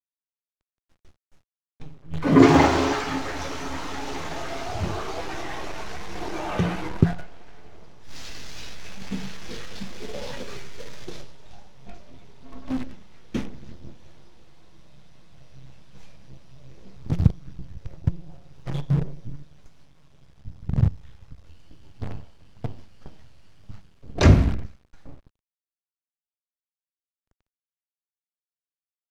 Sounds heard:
door open close, footsteps, running water, toilet flushing